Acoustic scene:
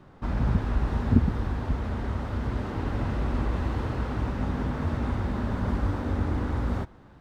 street